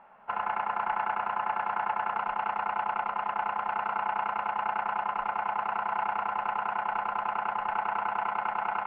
A mono recording of an analogue timed switch running. Loopable. Contact mic > Sony PCM-10